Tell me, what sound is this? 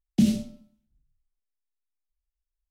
This is a realistic snare I've made mixing various sounds. This time it sounds fatter